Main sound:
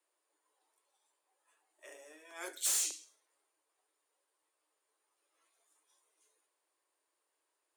sneeze